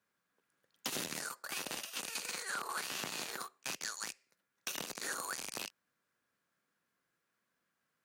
Some kind of animal noise made with my mouth. Recorded with iPhone 4.